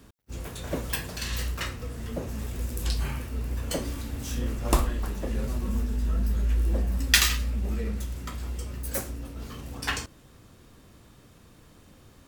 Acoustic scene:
restaurant